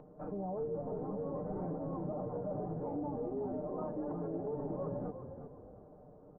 Street Fair - São Paulo - Brazil
Sound walk in a street fair in São Paulo, Brasil, around 10 am, on a sunny saturday. Recorded on a Zoom H4n - built-in microphones, in backpack.
alreves, Brazil, field-recording, programa-escuta, Sao-Paulo, sound-walk, stereo, street-fair